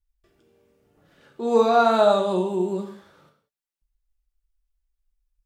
voice sample of a backing session singer person friend of mine who was messing about and i liked it so i used it
used a se electronics se2200a, no pop shield
aah, backing, sample, voice, yeh